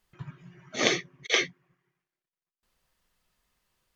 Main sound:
sniff